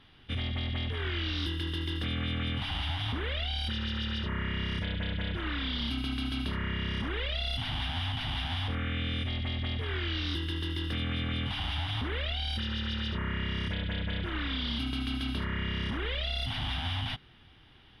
Dark synth loop
dark, looped, synth, ableton